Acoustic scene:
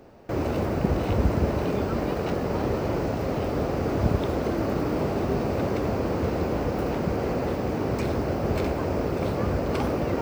park